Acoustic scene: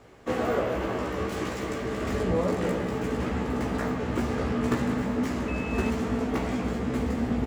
subway station